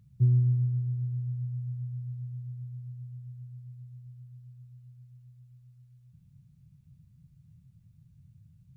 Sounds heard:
piano, keyboard (musical), musical instrument, music